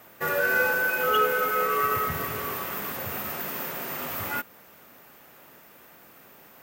hemglass horn
This is a sound of Sweden, "hemglass" is what you should think everytime you hear it.
city, icecream-bell, mist, horn, urban